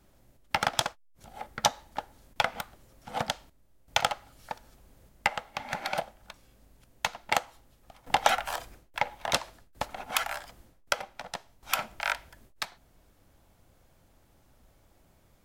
Telephone Handling
Sounds of handling a plastic stationary telephone. Zoom H2 recording, close distance, windshield, low gain.